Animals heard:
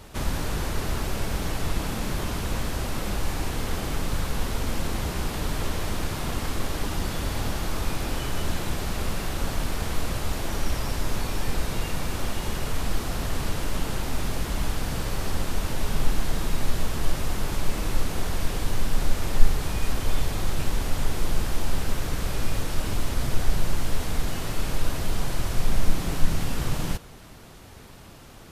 Brown Creeper, Hermit Thrush